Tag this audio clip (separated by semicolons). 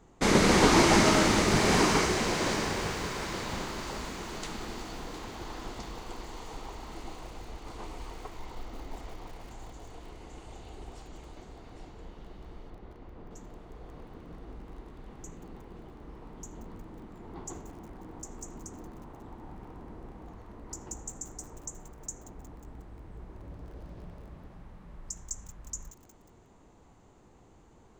england; platform; plane; train; station; bitterne; railway